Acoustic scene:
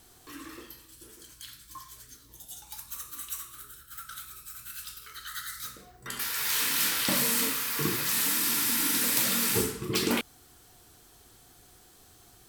restroom